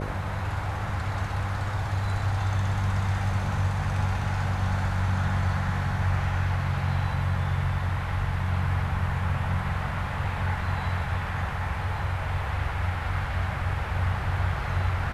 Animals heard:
Black-capped Chickadee